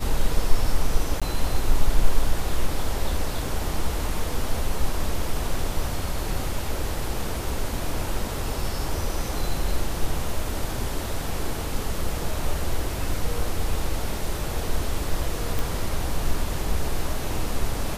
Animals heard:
Black-throated Green Warbler, Ovenbird